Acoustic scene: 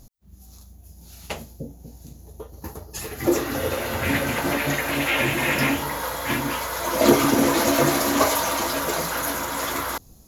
restroom